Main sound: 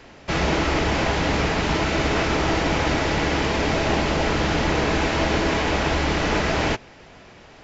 fan